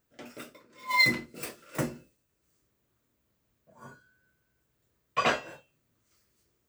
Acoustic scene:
kitchen